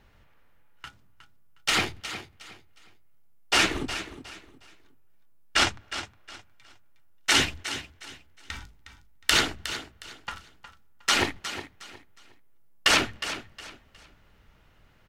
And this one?
Digging in dirt and gravel with a metal shovel. Used in a production of Dracula.
digging, dirt